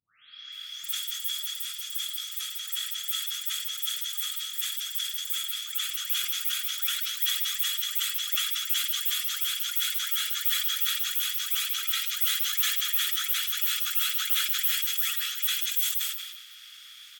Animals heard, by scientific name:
Thyreonotus corsicus